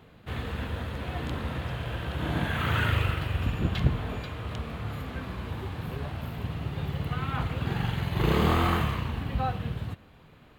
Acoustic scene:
residential area